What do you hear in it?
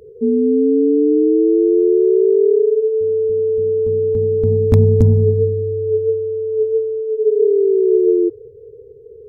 RACCA Guillaume 2019 2020 spacialship
I created a sinusoidal tone track at 440 Hz amplitude 0.8. I reduced the track to 10 seconds.
I put a reverb effect on the first 5 seconds of the track. In the last 5 seconds I put a Wahwah effect and I reduced the amplitude of 10 dB of this part of the track because my sound was saturated. I made a fondue closure on those very last seconds. I created a second sinusoidal gyrize track with parameters of frequency 220 Hz at the beginning to an amplitude of 0.2 then 440 Hz amplitude 0.3 at the end of the track. I made a fondue closure. This second track lasts 3 seconds. I created a risset battery track with the default settings. I found that the noise corresponded well to the transition that I wanted to give between the 3 and wanting to give a "defective machine" effect to my sound, I took my track with the tweeting effect and I duplicated it. I then reverse the direction of this track to paste it at the end of my wahwah effect.